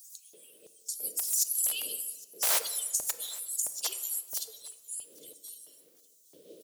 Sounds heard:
female singing, human voice, singing